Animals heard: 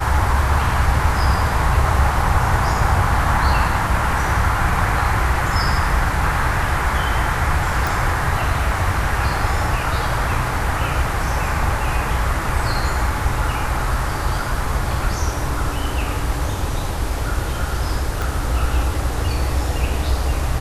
American Crow, Gray Catbird, Northern Cardinal